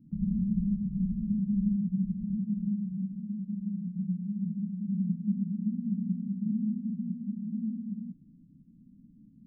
To me the final effect sounded like a haunted space ship. I began with a 10 second sample of ordinary speech then lowered the pitch, stretched the wave pattern, added echo and reverb. Then I copied portions of the wave pattern to a new track and mixed the two into a mono track. Did this several times while also using noise reduction and normalization.